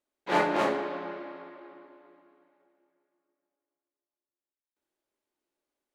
Orchestral Hit 1
A lot of effort and time goes into making these sounds.
An orchestral hit you might hear during a dramatic moment in a movie, show or video game. Or a radio play? Or a podcast? YOU DECIDE!
Produced with Garageband.